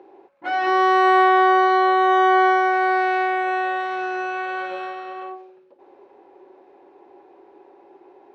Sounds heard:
bowed string instrument, musical instrument, music